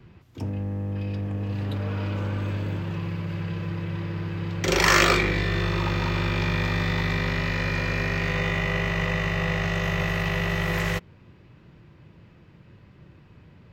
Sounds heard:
coffee machine, microwave